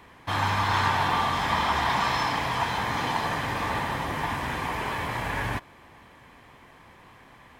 A short train passes along the railway line in Swinton, South Yorkshire, UK. First horn at 0:25, second at 0:49 (though this could have been another train). Passes me at 1:07.
I'm no expert on trains but I think this was a 'Pacer' of some description, operated by Northern Rail.
rail, pacer, railway, field-recording, horn, thump, northern, train, transport